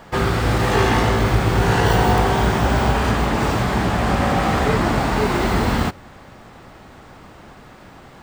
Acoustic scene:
street